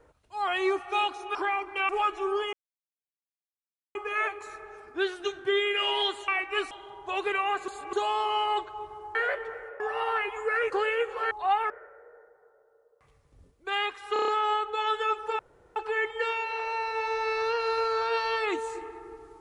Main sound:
speech